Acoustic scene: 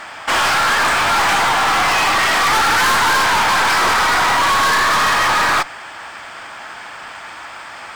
residential area